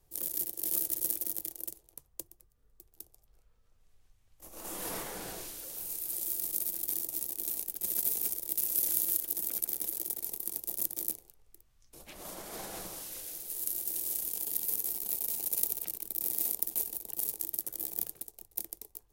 gravel falling into foley pit